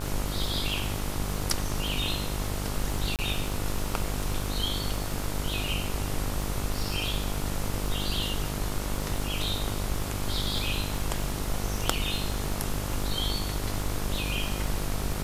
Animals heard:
Red-eyed Vireo